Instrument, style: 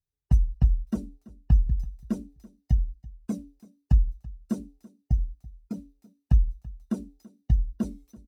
drum kit, rock